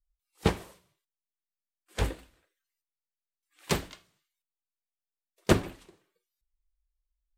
Bag Of Flour Dropped On Counter Top
A bag of flour is taken from a shelf and dropped onto a counter top.
drop, thud, bag, sack, dropped, flour, dropping, smack